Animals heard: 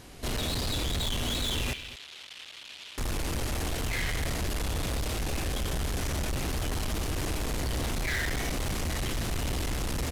Veery